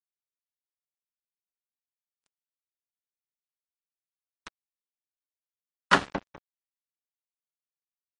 Room door open and close
The sound of a traditional house/rooms door. Its made of wood and not at all big or heavy.
creak, door, house, room, wooden